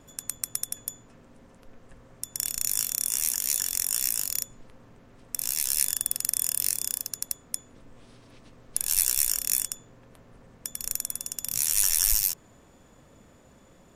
Whirr of a fishing reel
reel, rod, fishing, roll, click, stereo, whirr